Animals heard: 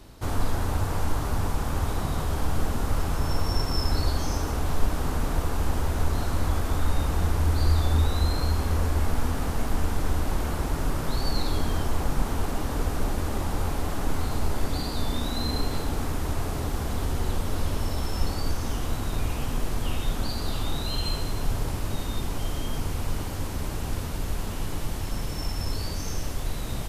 Black-capped Chickadee, Black-throated Green Warbler, Eastern Wood pewee, Scarlet Tanager